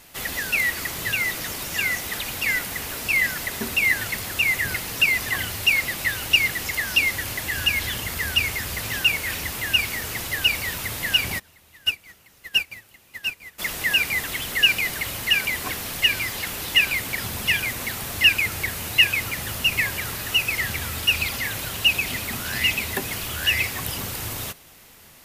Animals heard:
Red-and-yellow Barbet